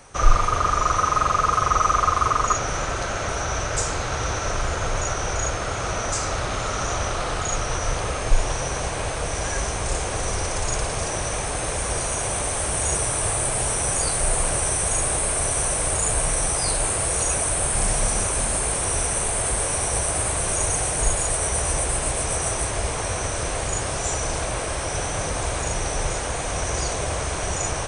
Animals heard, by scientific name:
Rhinella ornata